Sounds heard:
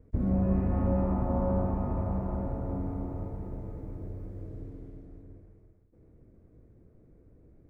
gong, percussion, musical instrument, music